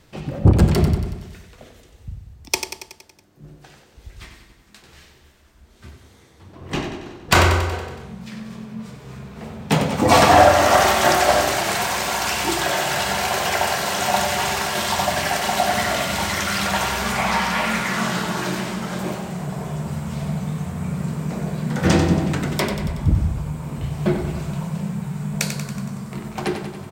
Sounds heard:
door open close, footsteps, light switch, running water, toilet flushing